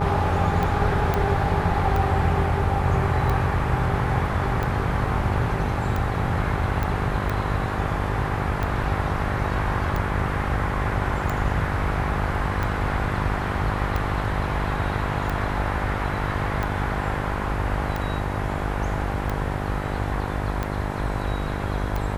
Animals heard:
Black-capped Chickadee, Northern Cardinal